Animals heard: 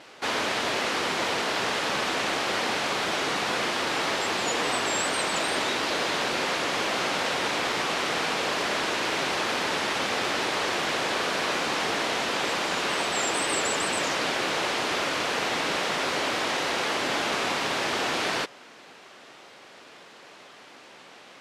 Golden-crowned Kinglet